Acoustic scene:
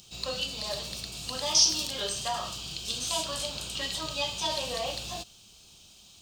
subway